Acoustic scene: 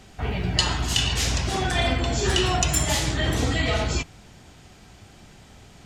restaurant